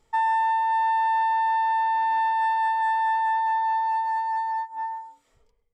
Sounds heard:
wind instrument and woodwind instrument, musical instrument, music